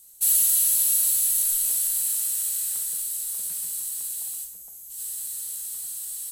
Sound of a pressure drop. Sound recorded with a ZOOM H4N Pro.
Son d’une baisse de pression. Son enregistré avec un ZOOM H4N Pro.